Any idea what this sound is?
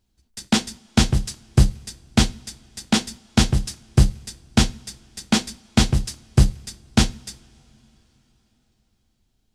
all purpose groove 100bpm
A four bar drum loop with a funky swing. Created in Reason 1 (!) using the abstract kit.
drums, funk, loop, natural, reverb